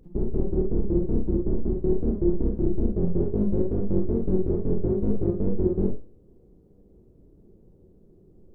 080bpm SynthLoop
080bpm, Loop, Synth